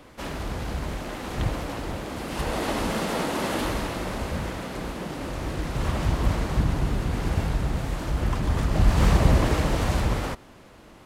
Sea recorded from Tonnara platform
date: 2011, 08th Dec.
time: 10:30 AM
gear: Zoom H4 | Rycote Windjammer
place: Tonnara Florio (Favignana - Trapani, Italy)
description: Recording made during the Ixem festival 2011 in Favignana island (Trapani, Sicily). This shot was taken in 'Tonnara Florio' from the platform onto the sea, where fishermen hitched the net to catch tunas, between the two islands (Favignana and Levanzo). You can hear the waves of a rough sea and the constant presence of wind (I wanted to leave that one as it is very similar to the filtering of the ear)
Tonnara, Favignana, waves-crashing, wind, sea, Trapani